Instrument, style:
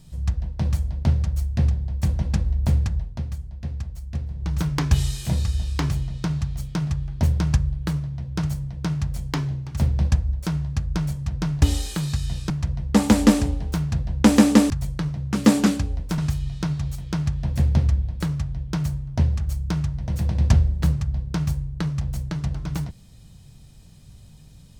drum kit, jazz